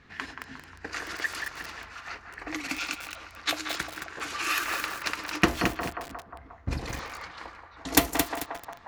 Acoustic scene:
kitchen